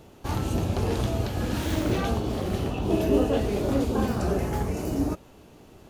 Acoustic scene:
crowded indoor